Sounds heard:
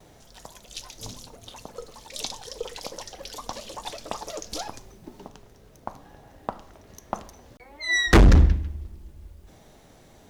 walk and footsteps, slam, door, domestic sounds and home sounds